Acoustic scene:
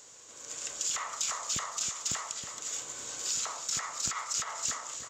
kitchen